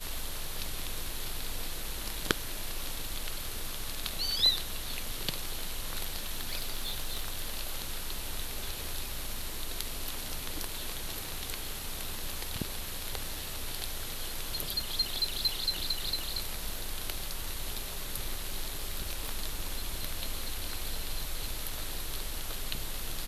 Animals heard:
Hawaii Amakihi